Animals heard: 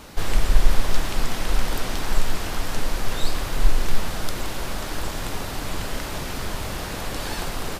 Unknown